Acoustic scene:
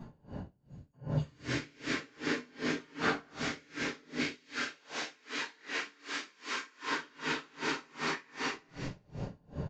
restroom